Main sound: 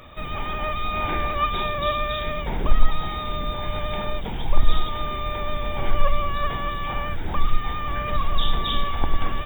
mosquito